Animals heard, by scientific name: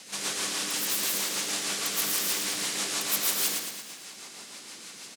Ephippigerida areolaria